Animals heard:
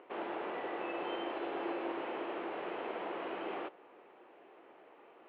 Black-throated Blue Warbler, Hermit Thrush, Red-breasted Nuthatch